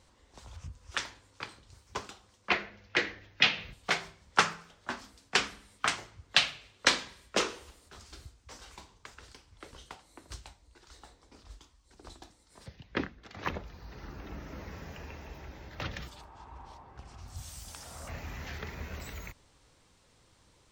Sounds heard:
footsteps, window open close